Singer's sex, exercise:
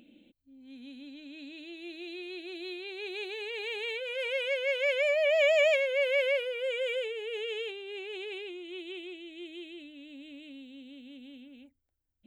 female, scales